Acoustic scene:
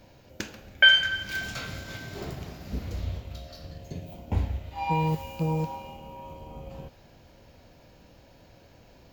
elevator